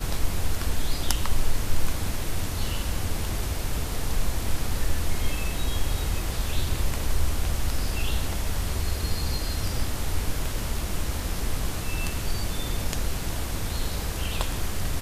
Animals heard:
Hermit Thrush, Red-eyed Vireo, Yellow-rumped Warbler